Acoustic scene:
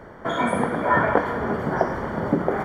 subway station